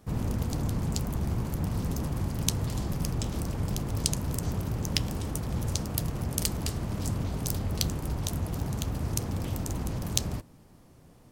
Thunder at Deer Grove Forest Preserve (03-08-2009) REAR
REAR L+R CHANNELS. A passing thunderstorm and dripping rain recorded on March 8th, 2009 at Deer Grove Forest Preserve near Palatine, Illinois. The recording is slightly edited to prevent it from being too long. The recorder was placed under a picnic area roof, so the water is dripping from that. I think you can almost hear the storm passing from approximately right to left. Recorded using a (slightly wet) Zoom H2 in 4 channel surround mode. Please see also the FRONT L+R channels of this 4 channel recording.
rain, dripping, birds, surround, outdoors, plane, thunder, field-recording, traffic